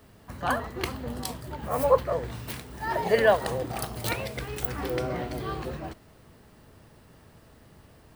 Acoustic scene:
park